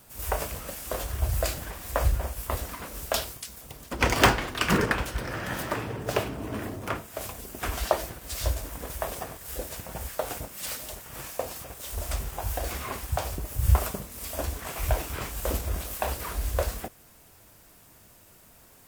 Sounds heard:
footsteps, window open close